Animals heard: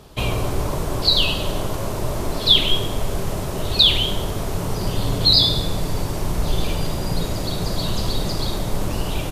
Black-throated Green Warbler, Blue-headed Vireo, Ovenbird, Red-eyed Vireo, Scarlet Tanager